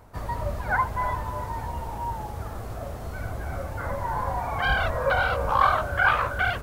sled dogs distant howling
howling, sled, dogs, distant